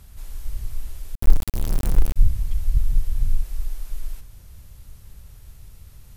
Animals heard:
unidentified bird